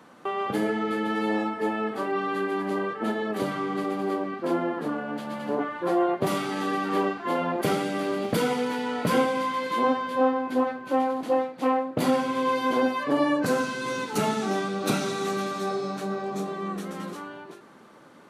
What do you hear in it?
Chinatown Funeral
The sounds of a funeral march outside a park in Chinatown NYC.